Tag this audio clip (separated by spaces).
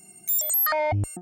blip computer sound